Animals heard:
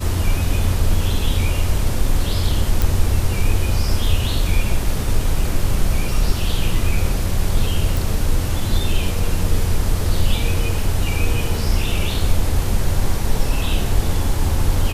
American Robin, Red-eyed Vireo